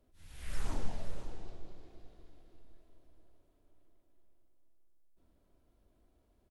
Day 12 12th July Robinhood76 Enhanced Flyby
Day 12. Super fast high quality flyby sound, possibly a UFO?
This is a part of the 50 users, 50 days series I am running until 19th August- read all about it here.